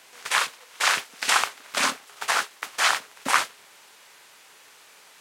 Footsteps Dirt Road 1
Footsteps in dirt.